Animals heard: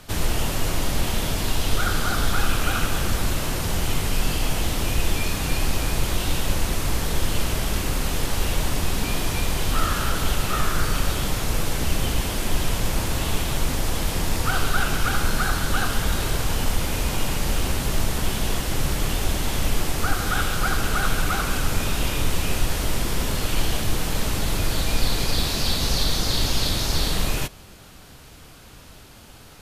American Crow, Ovenbird, Red-eyed Vireo, Tufted Titmouse